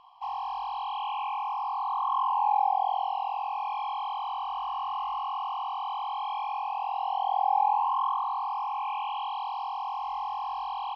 One tone laser beam created using a kaos pad.
beam, fi, laser, sci